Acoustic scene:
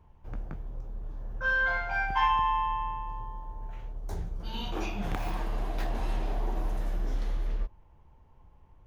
elevator